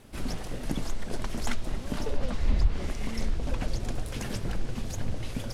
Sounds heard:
bird vocalization and bird call and bird song, bird, wild animals, animal